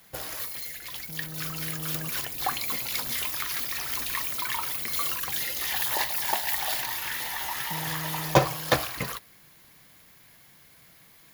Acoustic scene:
kitchen